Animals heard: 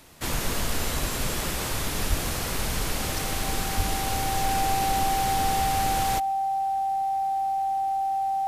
Golden-crowned Kinglet, Mountain Chickadee